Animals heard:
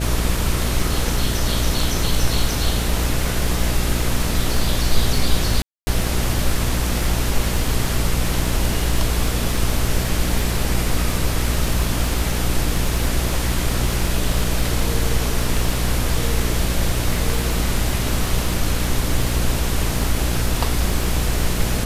Ovenbird